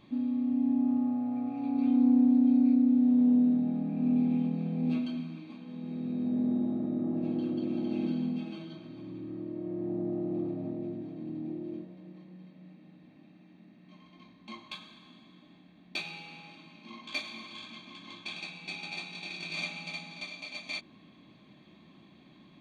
This is just a simple guitar-meets-audiomulch type of experiment. I setup various chains of granulations and delays and just started playing the acoustic guitar through them. Hopefully you find some nice chords in here to cut up and play with.